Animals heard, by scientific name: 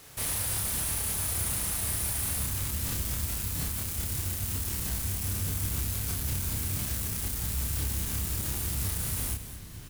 Chorthippus biguttulus